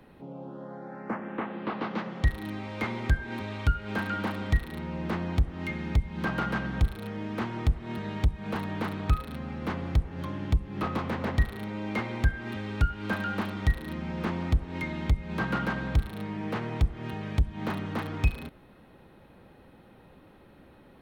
Happy Hip Hop Beat
background, beat, drum-loop, groovy, happy, hip-hop, hopeful, lo-fi, lofi, loop, loops, music, quantized, song, strings, vintage, vinyl